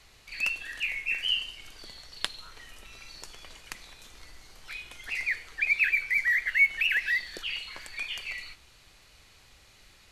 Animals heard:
Iiwi, Red-billed Leiothrix